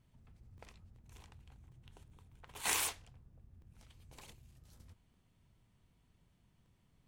Tapping an empty Svedka bottle